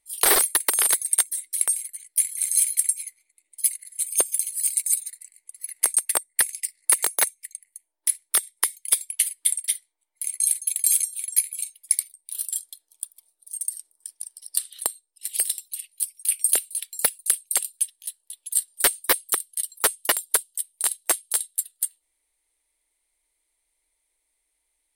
kitchen utensils, hitting measuring spoon ring
Recorded specially for use as Chain Mail movements and other such jingling.
jingling, metallic